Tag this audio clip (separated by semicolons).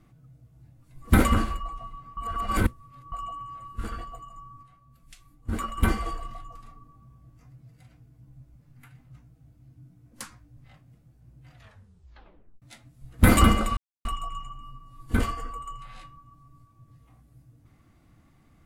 Clinking; Thumping